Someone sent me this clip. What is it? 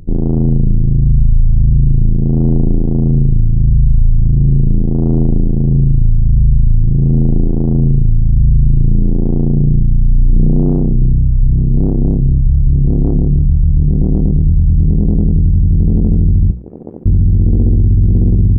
Recreation of bass drone effect from the movie ´Raiders Of The Lost Ark´. This is the rising version (pitch and lfo going up).
Request was "cyclical deep bass sound that the ark emits when its opened".